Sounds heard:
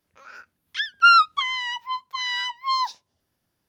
speech, human voice